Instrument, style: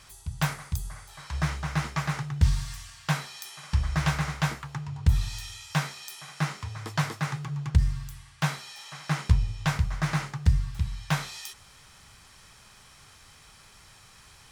drum kit, rock